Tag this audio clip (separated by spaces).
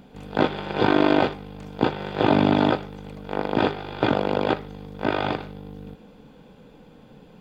valve-radio telefunken